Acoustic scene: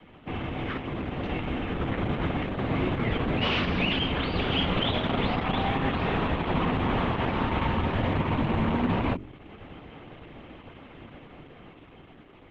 residential area